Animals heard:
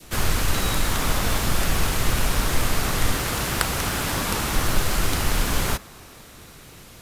Black-capped Chickadee